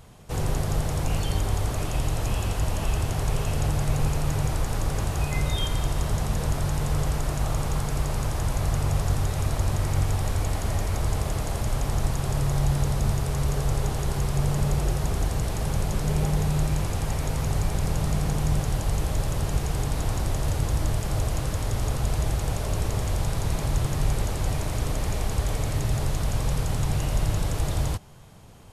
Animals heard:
Great Crested Flycatcher, Ovenbird, Wood Thrush